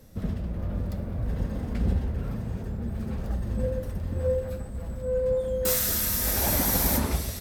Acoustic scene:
bus